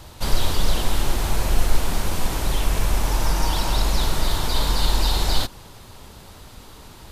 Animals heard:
Chestnut-sided Warbler, Ovenbird, Red-eyed Vireo